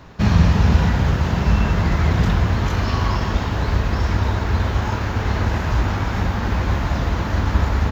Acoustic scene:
residential area